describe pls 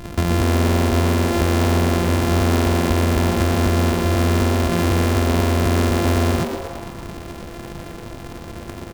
rhythmic dronescape 1 60bpm
a long rhythmic drone loop